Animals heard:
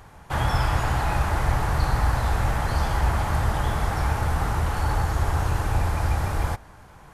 unidentified bird